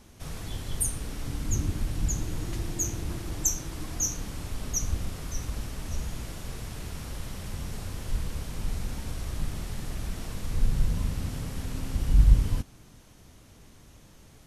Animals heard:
Rufous-tailed Hummingbird, Yellow-throated Euphonia